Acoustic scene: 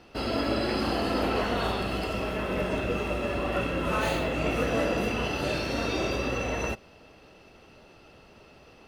subway station